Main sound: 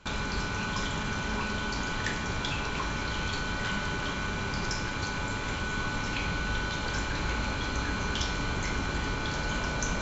pump